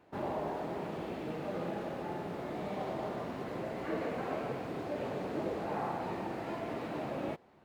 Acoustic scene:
subway station